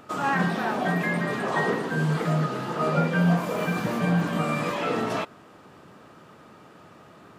Walk through Arcade in Blackpool England with many different video games and machines.
arcade, game, games, hall, sounds, video